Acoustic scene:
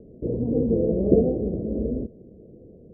cafe